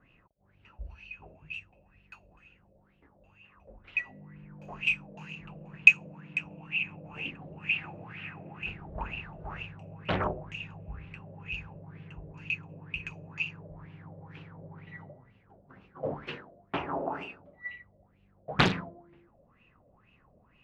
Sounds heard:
cutlery dishes, microwave, toilet flushing